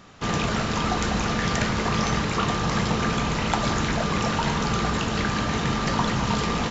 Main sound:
pump